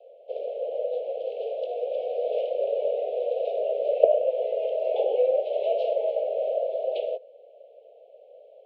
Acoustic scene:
cafe